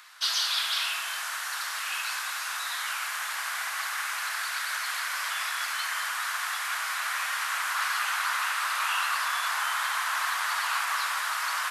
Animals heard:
American Goldfinch, Black-capped Chickadee, Great Crested Flycatcher, Northern Waterthrush